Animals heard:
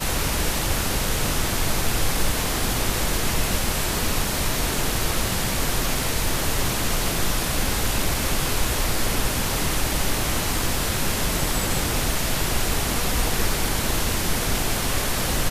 Golden-crowned Kinglet